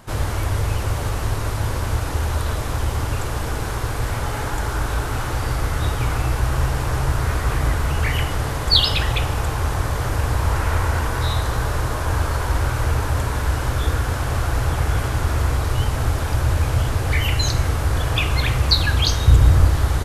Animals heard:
Gray Catbird